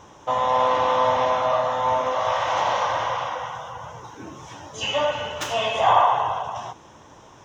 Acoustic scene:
subway station